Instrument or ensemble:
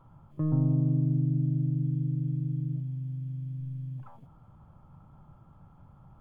electric guitar